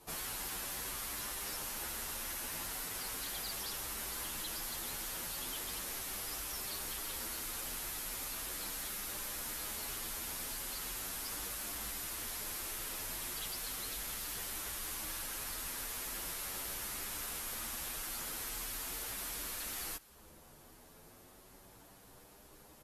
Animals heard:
Yellow-fronted Canary